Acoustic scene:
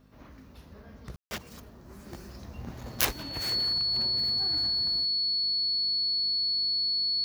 crowded indoor